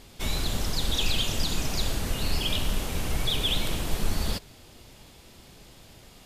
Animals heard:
Black-and-white Warbler, Ovenbird, Red-eyed Vireo, Tufted Titmouse, Winter Wren